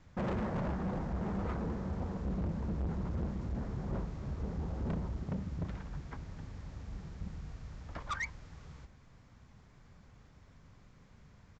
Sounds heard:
thunder, thunderstorm